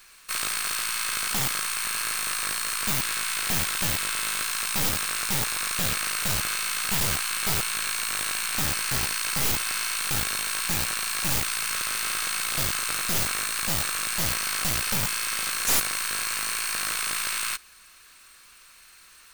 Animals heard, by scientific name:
Poecilimon veluchianus